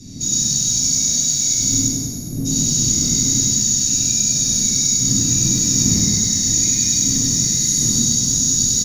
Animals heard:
Goeldi's Antbird, Hauxwell's Thrush, Plain-winged Antshrike, Plumbeous Pigeon, Thrush-like Wren